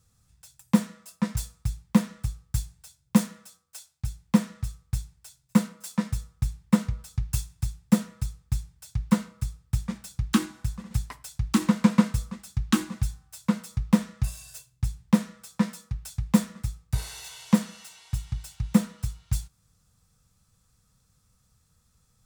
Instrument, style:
drum kit, rock